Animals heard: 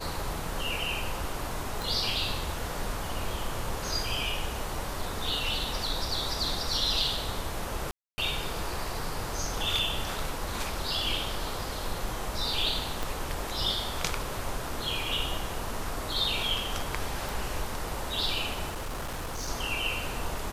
Ovenbird, Red-eyed Vireo